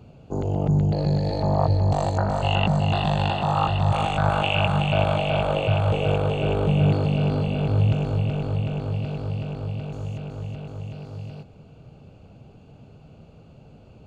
Deep gated vocal with delay
My voice running through a vocal effects pedal then rhythmicly filtered and delayed in the octatrack.
delay, effects, rhythmic, vocal